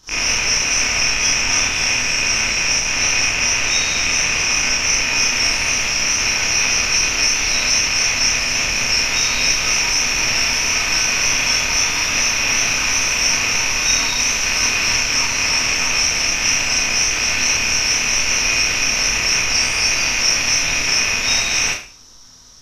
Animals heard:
Black-faced Antthrush, Bluish-fronted Jacamar, Piratic Flycatcher, Thrush-like Wren, unidentified bird